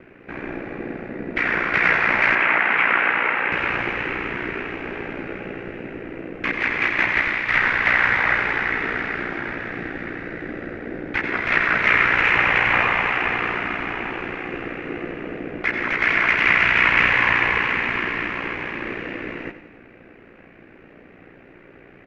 These amazing space FX thunderclap sounds were created in Ableton Live, using a signal chain involving a feedback loop.
The original sound was me clapping my hands or snapping my fingers.
The was captured by a cheap webmic, passed through a noise gate and fed into Destructonoid (a VST audio triggered synth by RunBeerRun), then the signal goes through ComputerProg (a sequenced gate VST by RunBeerRun) a flanger and a delay echo then to the sound output.
A feedback loop picks the signal up after the delay mentioned above, adds a second 100% wet delay at 4/120, feeds into DtBlkFX (set to some pitch shifting effect), then there is a gain boost and the signal is fed back to the audio input of Destructonoid.
Wonza !